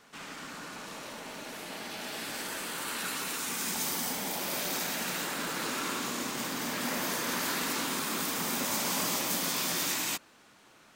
cars passing on wet road
Recording cars as they pass on a wet street. March 3, 10 PM.
car, cars, field-recording, night, passing, road, traffic, wet